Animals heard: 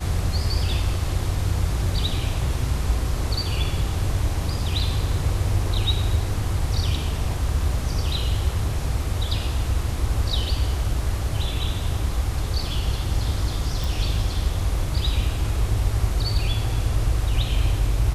Ovenbird, Red-eyed Vireo